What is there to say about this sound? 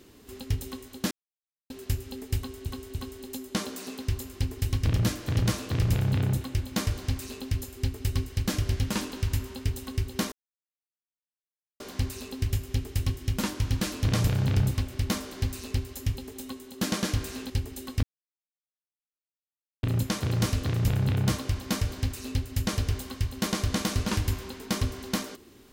Creepy, secret agent-ish loop. Loop was created by me with nothing but sequenced instruments within Logic Pro X.
dark, loop, creepy, sneaky, music, loops, agent, epic, secret